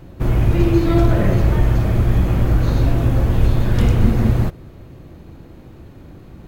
Academic Hall Atmosphere
The sound of a not-so-busy academic hall.
academic, atmosphere, hall, sound, wild